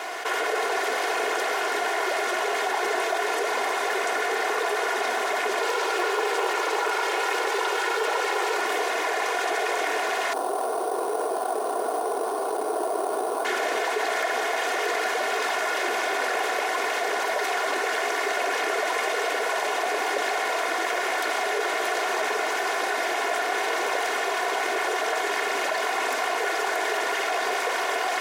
noise of a small stream. Recorded with Primo EM172 capsules inside widscreens, FEL Microphone Amplifier BMA2, PCM-M10 recorder. Near El Hoyo (Ciudad Real, Spain)
field-recording, Spain